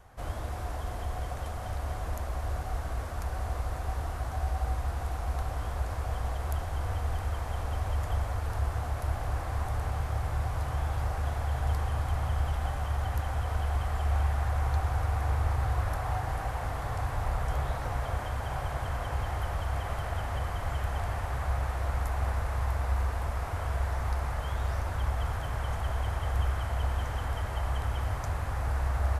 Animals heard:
Northern Cardinal